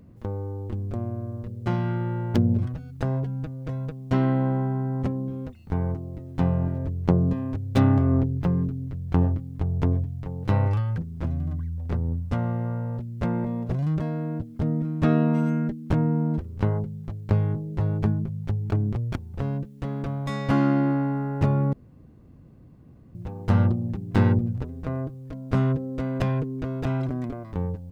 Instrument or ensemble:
acoustic guitar